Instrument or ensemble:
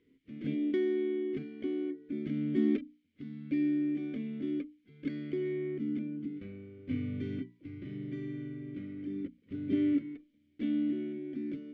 acoustic guitar